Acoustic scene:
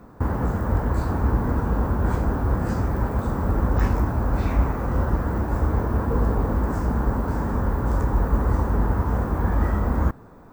park